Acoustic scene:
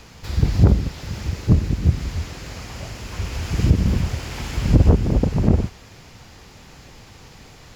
street